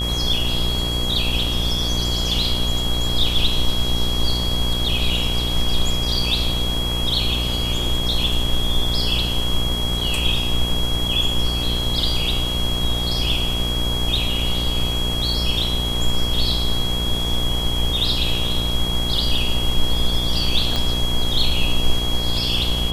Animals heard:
Black-capped Chickadee, Chestnut-sided Warbler, Ovenbird, Red-eyed Vireo